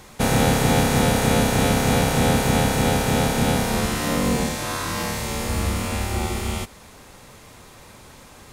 Time Nightmares - 01
Time dilation dilated into concave ambient drone washes.
ambiance, ambience, ambient, atmosphere, atonal, deep, digital, distorted, drone, effect, future, horror, nightmare, pulsating, sci-fi, sfx, sound, sound-design, soundeffect, synth, time